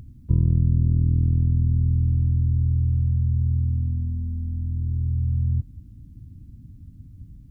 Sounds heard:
bass guitar, guitar, plucked string instrument, musical instrument, music